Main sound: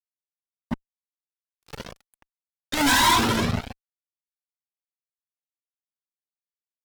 sigh